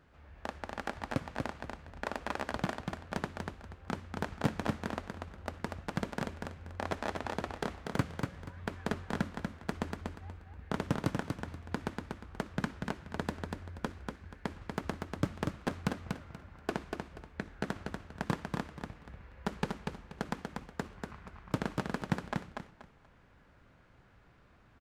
Bonfire Night Fireworks at Abbey Park, Leicester 05.11.11
Recording of the fantastic fireworks display put on by Leicester City Council on bonfire night.
soundscape, filed-recording, soundmap, leicester, fireworks